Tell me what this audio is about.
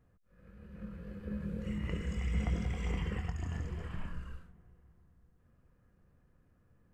Gruñido de Rata-Humano (Monster/Mutant). Zhile Videogame.
bite, dientes, Gru, ido, mordida, saliva